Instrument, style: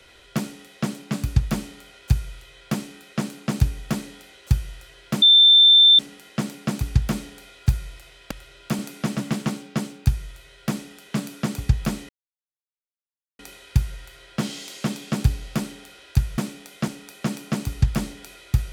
drum kit, rock